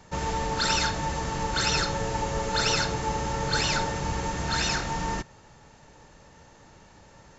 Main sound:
slide rail